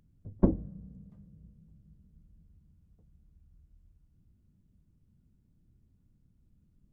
Upright Piano Noise 12 [RAW]
Some raw and dirty random samples of a small, out of tune Yamaha Pianino (upright piano) at a friends flat.
There's noise of my laptop and there even might be some traffic noise in the background.
Also no string scratching etc. in this pack.
Nevertheless I thought it might be better to share the samples, than to have them just rot on a drive.
I suggest throwing them into your software or hardware sampler of choice, manipulate them and listen what you come up with.
Cut in ocenaudio.
No noise-reduction or other processing has been applied.
Enjoy ;-)